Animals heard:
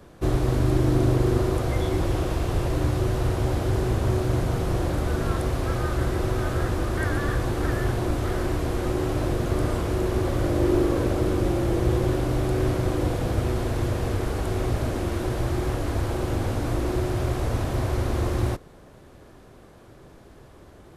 American Crow